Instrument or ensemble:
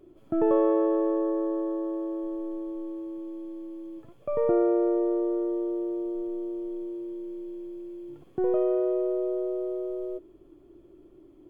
electric guitar